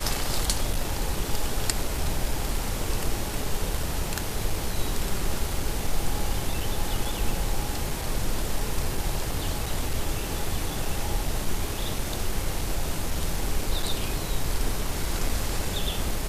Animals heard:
Purple Finch, Red-eyed Vireo